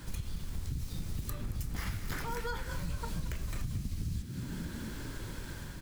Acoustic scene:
park